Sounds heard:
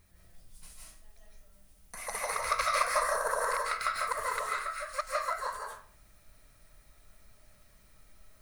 laughter, human voice